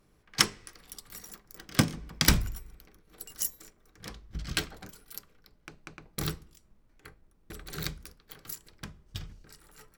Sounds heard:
keys jangling, domestic sounds and home sounds